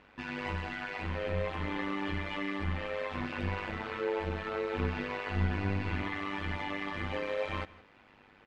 Kojiro Miura is one of my innovative characters .. He is a Rebel fighter hero who conducts many of training trips to look for the strongest to face him .. That is why he dedicated this musical track , which embodies his numerous and arduous trips in a darkest World.
Red Rebel